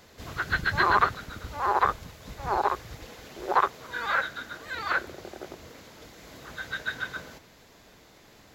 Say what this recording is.
Croaking frogs in a pond. Recorded with mobile phone.